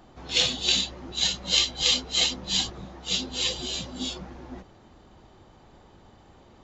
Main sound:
sniff